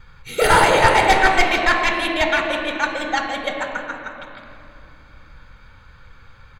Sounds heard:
laughter, human voice